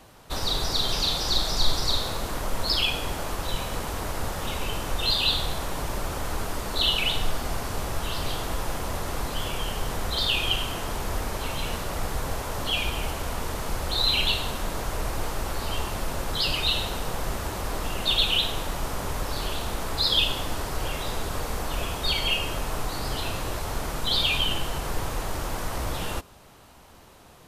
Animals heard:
Ovenbird, Red-eyed Vireo